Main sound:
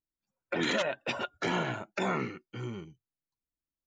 throat clearing